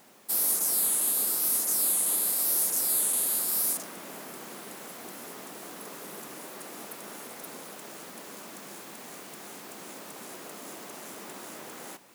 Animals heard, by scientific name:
Stenobothrus lineatus